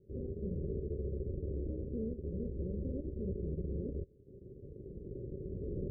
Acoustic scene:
bus